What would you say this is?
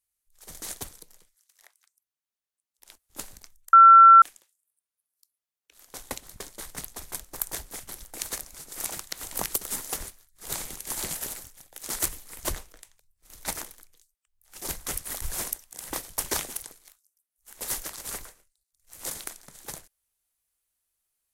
recorded with Olympus DM-550, walking on pieces of bark with shoes